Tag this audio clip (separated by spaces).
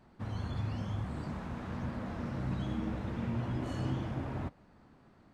atmos atmosphere birds nature outside